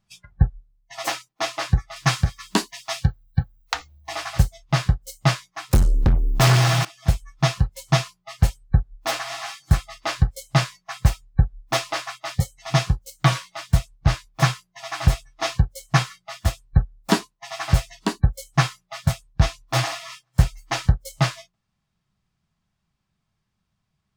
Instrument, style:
drum kit, rock